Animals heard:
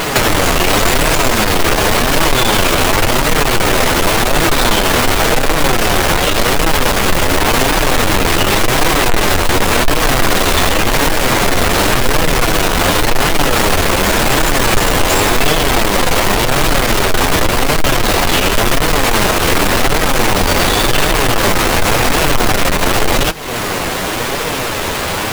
Black-throated Green Warbler, Blackburnian Warbler, Blue-headed Vireo